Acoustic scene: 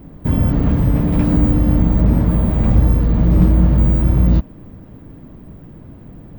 bus